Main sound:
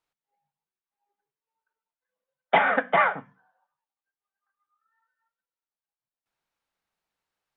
cough